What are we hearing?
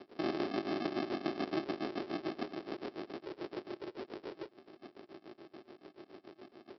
Impulse Response Church
Impulse response recorded from a bursting balloon in the St. Carolus Church in Vienna/Austria (Karlskirche). Measured reverberation time (RT60) is 5.0 seconds average. Recorded with a measurement microphone K4 by Arnold Esper on the ground level of the church, 8 meters distance from the source. For measurement and analysis purpose, can be used as convoltion reverb also.